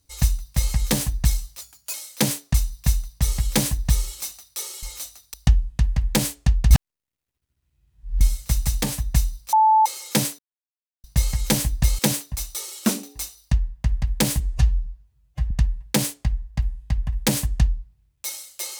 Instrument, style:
drum kit, hiphop